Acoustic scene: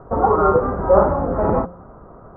crowded indoor